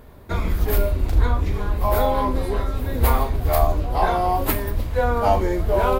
Field recording in New York subway: doowop singers pass by, then you hear the doors closing and the train departing.
singing, subway, ambience